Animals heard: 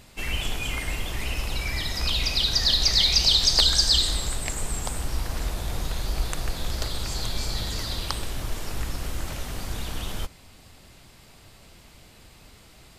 Black-and-white Warbler, Black-throated Green Warbler, Ovenbird, Rose-breasted Grosbeak